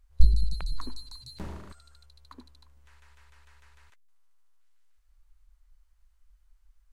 doggy glitch3
lowercase minimalism quiet sounds
minimalism, quiet, sounds